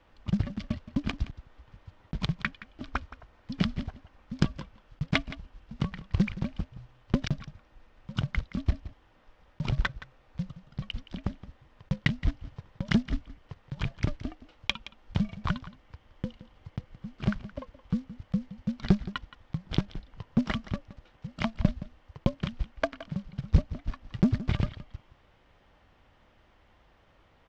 This is the sound of a chocolate fountain drain. The sound was created for a sc-fi film
fountain, glug